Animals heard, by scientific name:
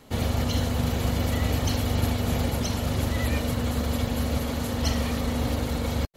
Yoyetta celis